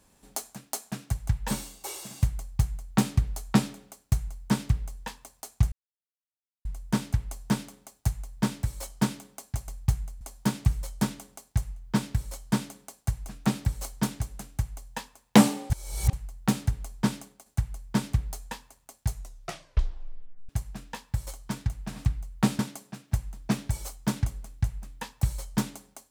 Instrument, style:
drum kit, funk